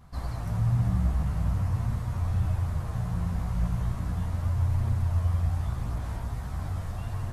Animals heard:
Yellow Warbler